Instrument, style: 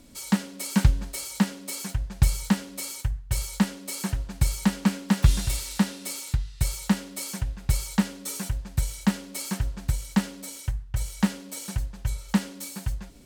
drum kit, jazz